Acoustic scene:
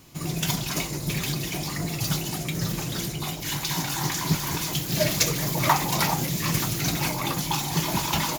kitchen